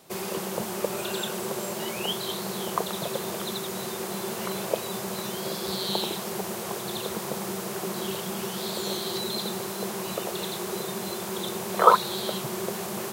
Frog Croaking
A dual mono field-recording of a solitary frog (Rana temporaria) croaking at the beginning of the mating season. Rode NTG-2 > FEL battery pre-amp > Zoom H2 line in.
pond, croaking, rana-temporaria, field-recording, frog, plop, mono, croak